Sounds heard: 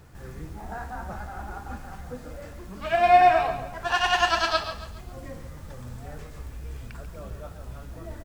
livestock and farm animals and working animals, animal